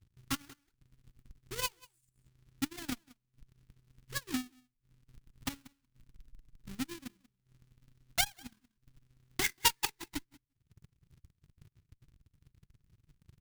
RPG sounds - a cute girl that may be part of your party.